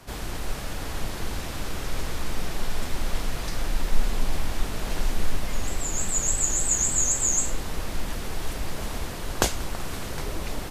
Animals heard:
Black-and-white Warbler